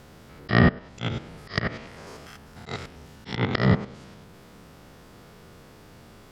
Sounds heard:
livestock and farm animals and working animals, animal